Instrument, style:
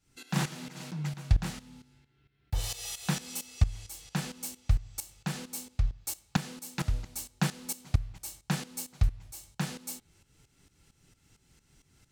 drum kit, jazz